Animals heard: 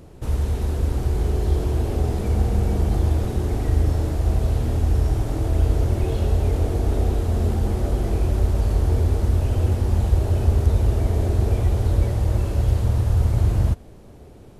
Red-eyed Vireo